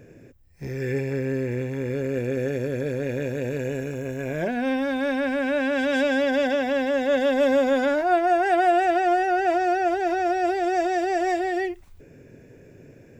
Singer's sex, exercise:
male, long tones